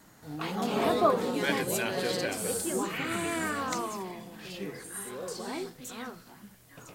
Small audience making disapproving and surprised noises